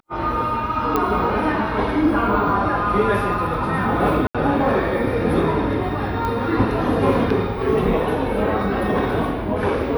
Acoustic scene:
crowded indoor